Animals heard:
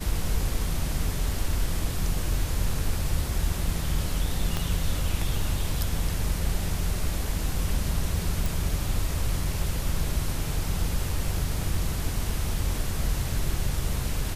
Purple Finch